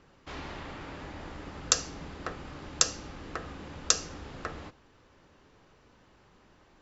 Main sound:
valve